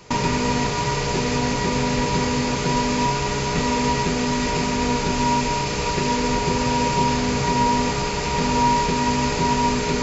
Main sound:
slide rail